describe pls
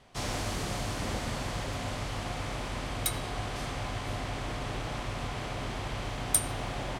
railway station 7
Krakow railway station ambience
rail, railroad, railway, railway-station, station, train, trains